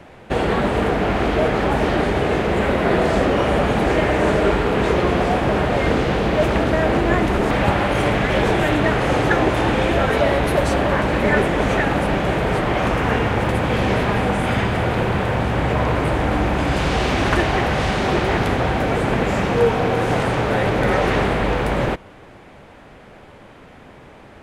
808 St Pancras ambience 4
Please note this file has uploaded with an error - there is a long silence just after halfway through. The general sounds and ambience of a large station - in this case London St Pancras, now beautifully refurbished and with a direct Eurostar connection to Paris and beyond. Announcement of delays on the Picadilly Line.
announcement, field-recording, london, platform, railway, st-pancras, train